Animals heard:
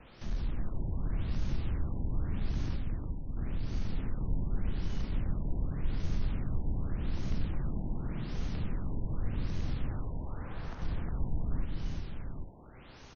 Hermit Thrush, Ovenbird